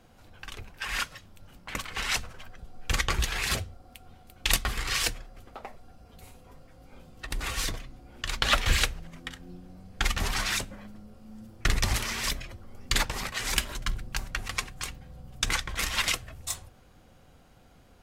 Dog Jumps against Door
Dog jumping against door
Dog, Door, Jump